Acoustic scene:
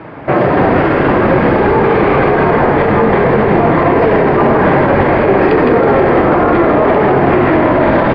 crowded indoor